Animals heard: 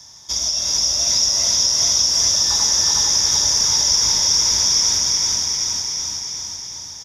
Gray Antbird, Hauxwell's Thrush, Plumbeous Pigeon, Russet-backed Oropendola